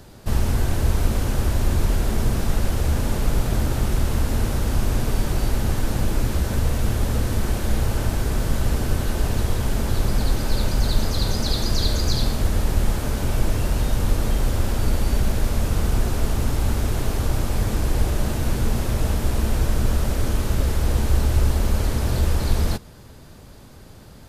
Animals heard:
Black-throated Green Warbler, Ovenbird